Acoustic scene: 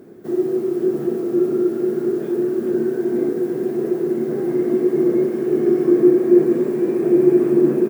subway